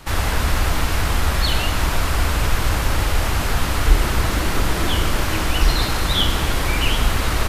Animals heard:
Blue-headed Vireo, Scarlet Tanager